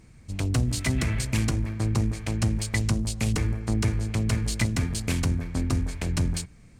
A Free Hip Hop Instrumental For Any Use...